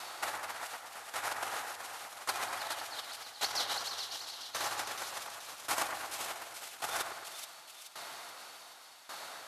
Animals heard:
Ovenbird